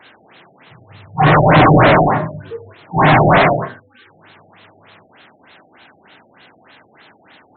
heavy scrape
I recorded someone pushing a couch into place and it came out quite well so I decided to upload it. This could be a useful sound effect in animations and/or movies in which you do not have the original sound.
brush, brushing, grind, grinding, heavy, pull, pulling, push, pushing, scrape, scraped, scraping